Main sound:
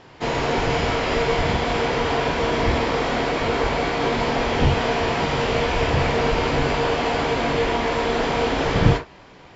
fan